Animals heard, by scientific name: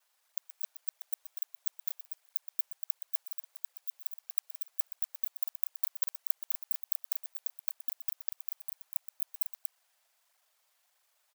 Cyrtaspis scutata